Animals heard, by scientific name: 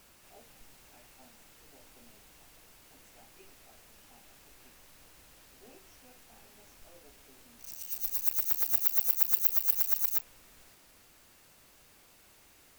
Parnassiana chelmos